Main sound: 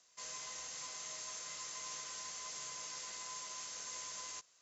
fan